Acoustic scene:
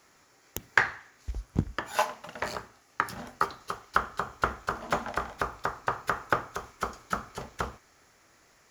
kitchen